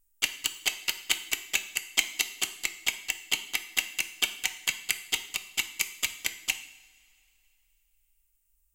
Ticking Timer 25 Sec
Ticking Timer
If you enjoyed the sound, please STAR, COMMENT, SPREAD THE WORD!🗣 It really helps!